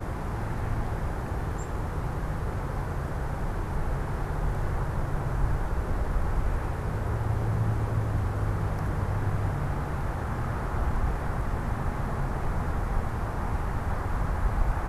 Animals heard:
unidentified bird